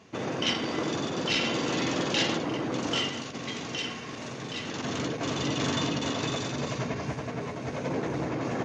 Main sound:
jackhammer